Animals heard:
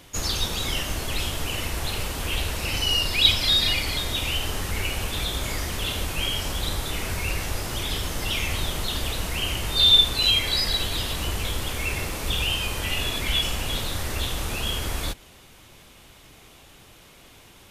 Black-headed Grosbeak, Hermit Thrush, Hermit Warbler, Orange-crowned Warbler, Pacific-slope Flycatcher